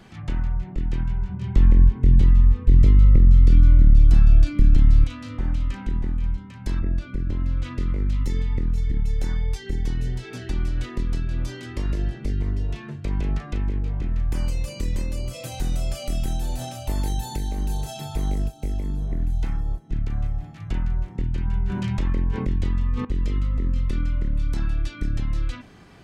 Heavy - Jazzy Jam at 94 BPM key of D minor.
Music, Minor, BPM, 04, Loop, D